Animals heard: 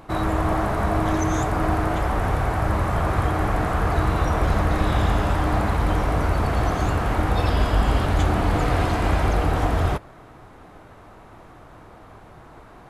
Common Grackle, Red-winged Blackbird, unidentified bird